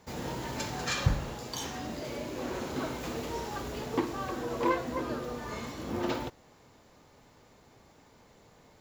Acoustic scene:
crowded indoor